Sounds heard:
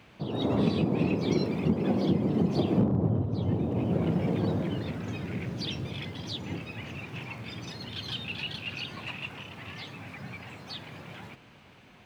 thunder, thunderstorm